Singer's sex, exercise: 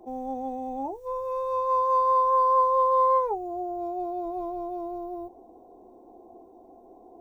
male, long tones